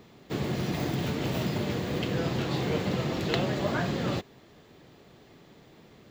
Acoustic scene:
subway